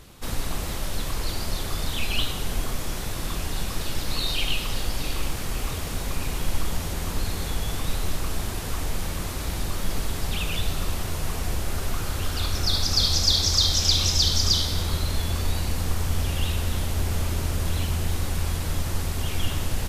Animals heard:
Eastern Wood pewee, Ovenbird, Red-eyed Vireo